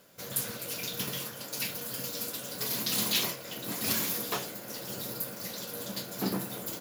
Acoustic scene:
restroom